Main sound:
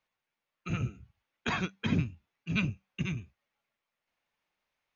throat clearing